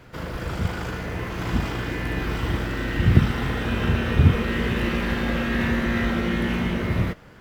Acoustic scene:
residential area